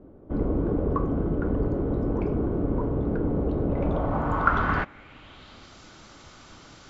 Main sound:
pump